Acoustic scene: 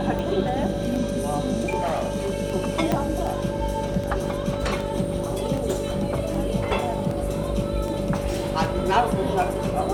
restaurant